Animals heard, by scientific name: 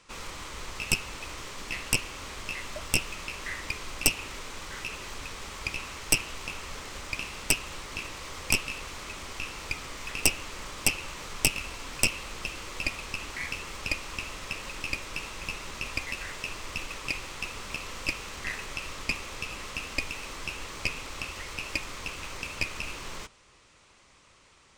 Boana bischoffi, Sphaenorhynchus surdus